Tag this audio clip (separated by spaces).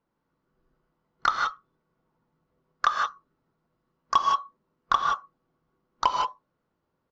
click button